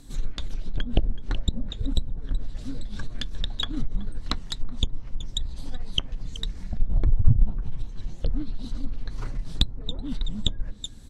Writing on a white board in my office in marker